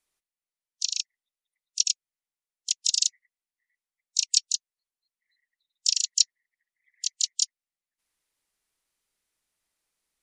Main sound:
bird chirp